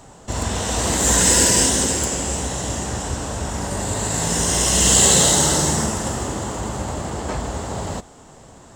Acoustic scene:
street